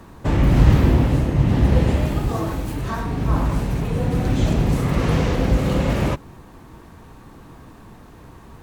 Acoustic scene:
subway station